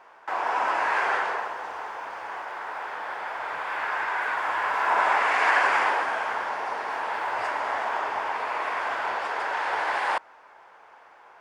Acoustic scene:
street